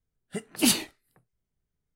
I accidentally sneezed while testing audio levels but it happened to be self-contained with the right volume for an isolated sound effect! Recorded on my new Blue Yeti Nano with noise reduction applied.
I wasn't really prepared when it happened so there might be some minor clicking/noise and I couldn't really remove it. Free for anyone to use and I'd love to know if anyone includes it in their projects!